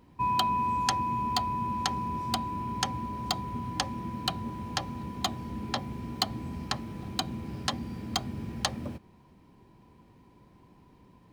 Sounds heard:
clock, mechanisms